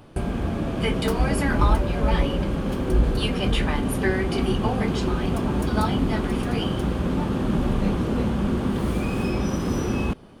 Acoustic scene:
subway